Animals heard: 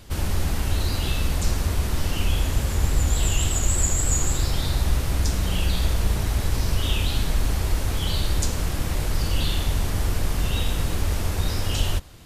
Black-and-white Warbler, Eastern Chipmunk, Red-eyed Vireo